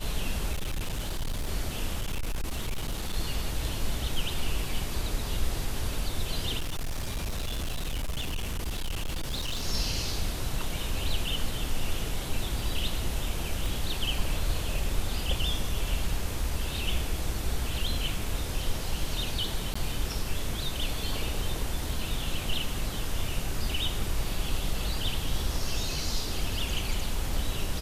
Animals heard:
Chestnut-sided Warbler, Hermit Thrush, Red-eyed Vireo